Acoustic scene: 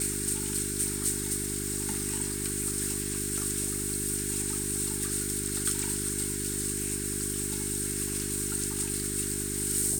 restroom